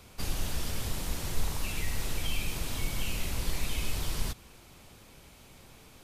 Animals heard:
American Robin, Black-throated Blue Warbler